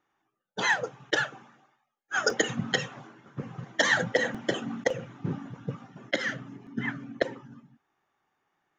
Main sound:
cough